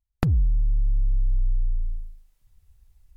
MBASE Kick 13
i recorded this with my edirol FA101.
not normalized
not compressed
just natural jomox sounds.
enjoy !
analog, bassdrum, bd, jomox, kick